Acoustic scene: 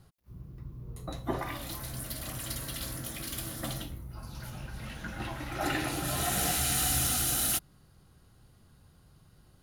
restroom